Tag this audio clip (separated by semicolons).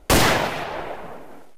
BULGARIA; F2000; FN